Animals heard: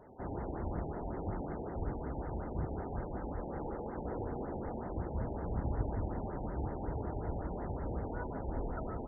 Canada Goose